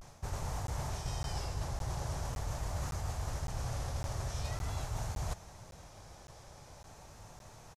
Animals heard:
Gray Catbird